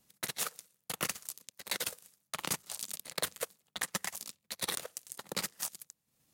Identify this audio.
Footsteps Walking On Gravel Stones Medium Pace
Asphalt, Beach, Boots, Clothing, Concrete, Fabric, Fast, Footsteps, Gravel, Loose, Man, medium-pace, medium-speed, Outdoors, Path, Pavement, Road, Rock, Running, Sand, Shoes, Sneakers, Snow, Staggering, Stone, Stones, Trainers, Trousers, Walking, Woman